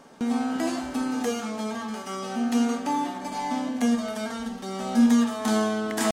guitar turkey
Essen, Germany, January2013, SonicSnaps